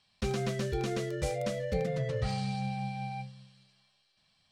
A short musical segment that could be used as a success sound or to denote the ending of the level of a child's game.